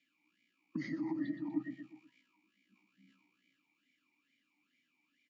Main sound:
laughter